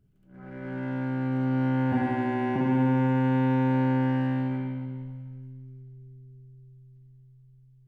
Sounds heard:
bowed string instrument, musical instrument, music